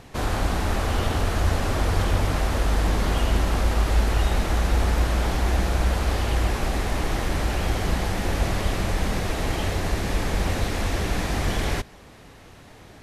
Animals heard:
Red-eyed Vireo